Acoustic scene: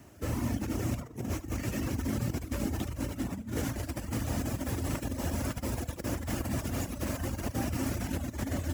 crowded indoor